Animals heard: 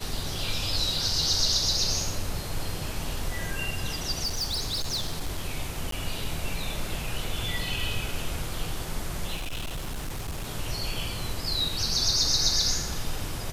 American Robin, Black-throated Blue Warbler, Blue-headed Vireo, Chestnut-sided Warbler, Ovenbird, Red-eyed Vireo, Wood Thrush